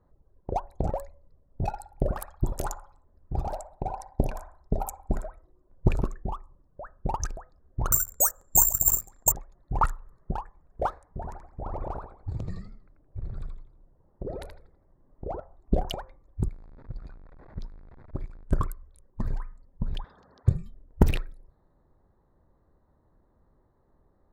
The sound of me placing a large ceramic bowl into a sink full of water in various ways. Be aware some of these are really loud, so be careful! Recorded with an AT4021 mic into a modified Marantz 661.
blub, liquid, water, gurgle